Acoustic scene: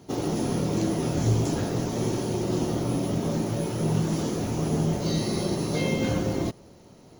elevator